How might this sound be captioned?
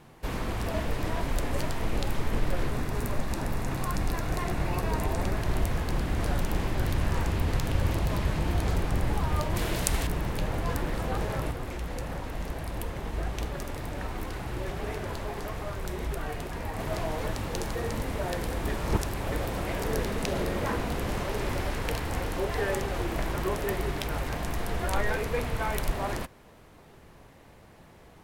The ambience at Schiphol Plaza after a small rainshower.